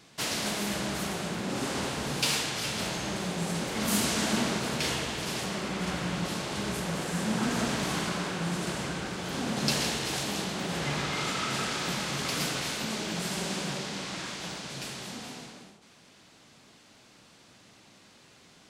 steel factory009
Unprocessed stereo recording in a steel factory.
industrial, noise